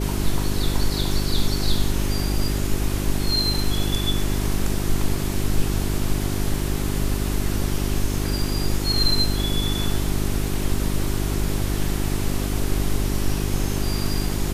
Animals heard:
Black-capped Chickadee, Black-throated Green Warbler, Ovenbird